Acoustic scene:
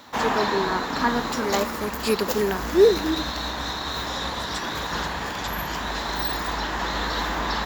street